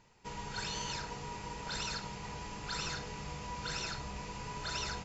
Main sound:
slide rail